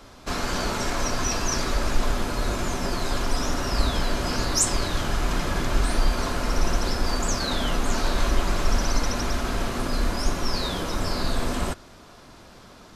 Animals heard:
Common Tody-Flycatcher, Rufous-collared Sparrow, Slate-throated Redstart, Yellow-faced Grassquit